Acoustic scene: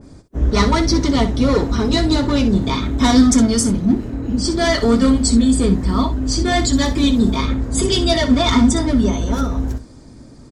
bus